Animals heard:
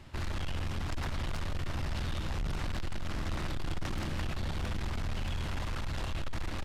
Red-eyed Vireo